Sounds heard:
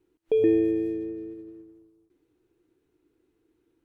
telephone, alarm